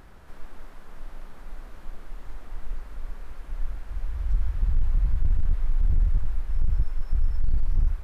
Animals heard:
Black-throated Green Warbler